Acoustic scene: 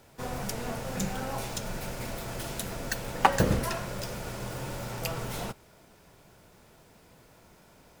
restaurant